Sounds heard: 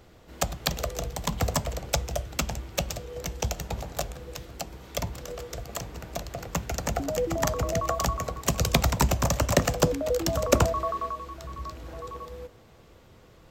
keyboard typing, phone ringing